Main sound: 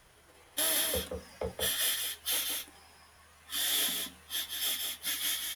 sniff